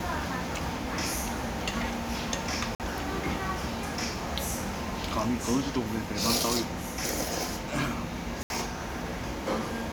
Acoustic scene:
restaurant